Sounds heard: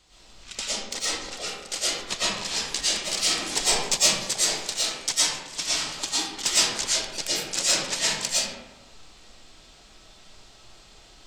run